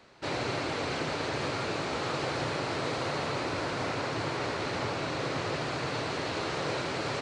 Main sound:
waves